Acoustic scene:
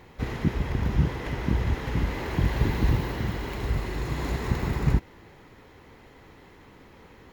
street